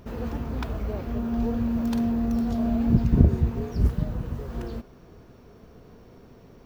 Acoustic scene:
park